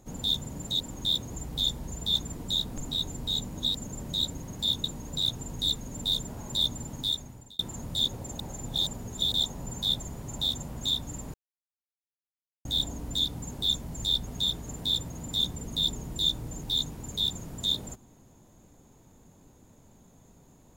An evil insect scrapes his legs together as you scream in terror.